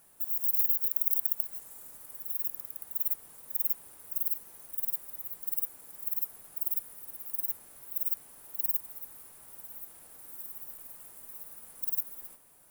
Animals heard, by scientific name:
Platycleis affinis